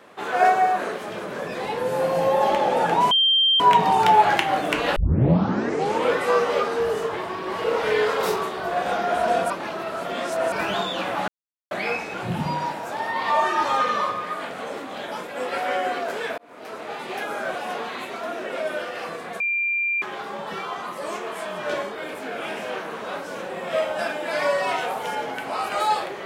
Loud party, drunk crowd
Party, chatter, cheer, club, crowd, drunk, loud, people, shout, walla